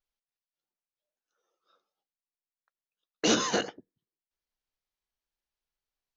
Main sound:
cough